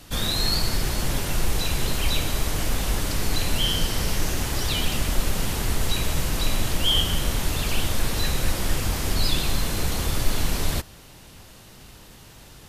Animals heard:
Black-throated Blue Warbler, Blue-headed Vireo, Eastern Wood pewee, Red-eyed Vireo, Veery